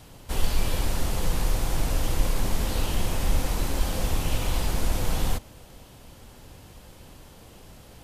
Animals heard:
Red-eyed Vireo